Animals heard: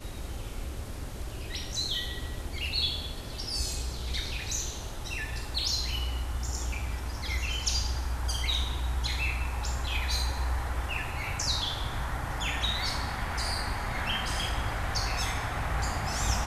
Gray Catbird, Ovenbird